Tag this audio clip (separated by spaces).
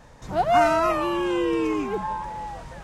amazement exclamation field-recording voice wonder